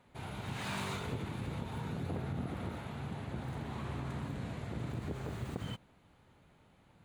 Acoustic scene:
street